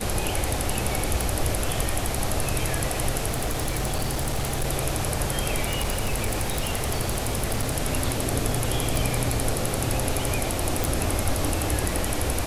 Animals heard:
Wood Thrush